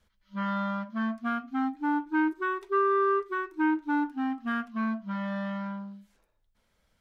Clarinet - G natural minor
Part of the Good-sounds dataset of monophonic instrumental sounds.
instrument::clarinet
note::G
good-sounds-id::7636
mode::natural minor
neumann-U87, good-sounds, minor, scale, clarinet